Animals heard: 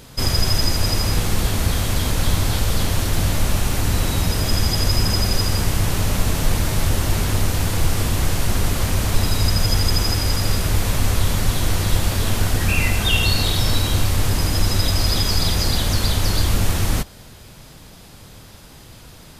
Black-capped Chickadee, Dark-eyed Junco, Ovenbird, Swainson's Thrush